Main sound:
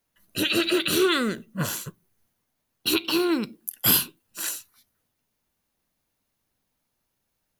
throat clearing